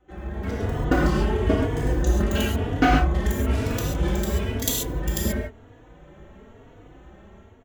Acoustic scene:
residential area